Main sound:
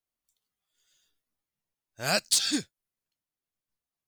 sneeze